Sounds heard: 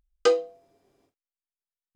cowbell, bell